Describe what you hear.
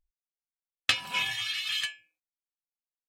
Sliding Metal 11
blacksmith, clang, iron, metal, metallic, rod, shield, shiny, slide, steel